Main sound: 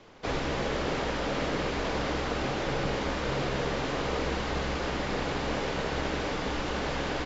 fan